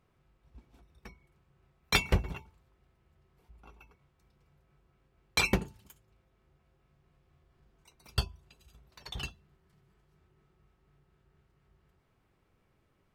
dropping a glass wine bottle in a bottle bin
crack, glass, shatter, smash